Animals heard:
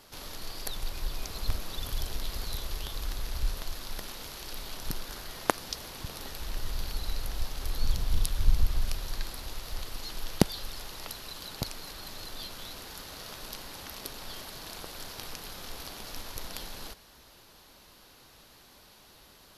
Eurasian Skylark, Hawaii Amakihi